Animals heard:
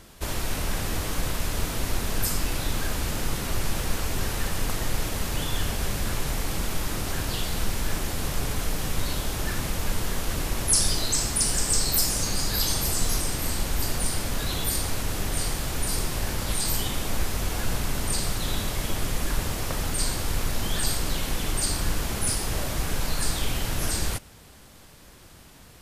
Eastern Chipmunk